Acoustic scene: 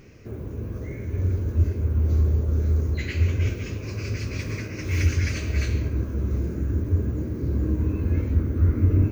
park